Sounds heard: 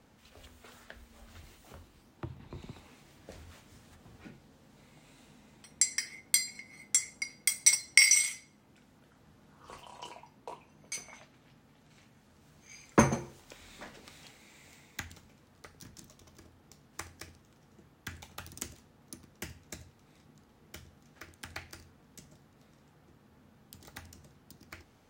cutlery dishes, footsteps, keyboard typing